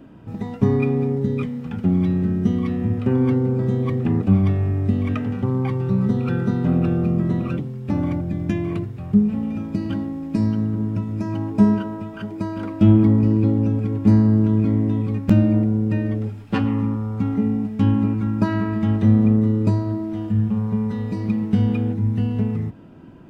Yamaha C-40 nylon string acoustic.
guitar, nylon-guitar, acoustic